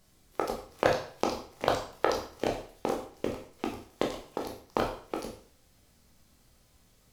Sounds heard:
run